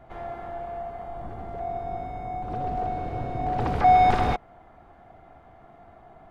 made by supercollider
effect, fx, horror, lovecraft, sound, supercollider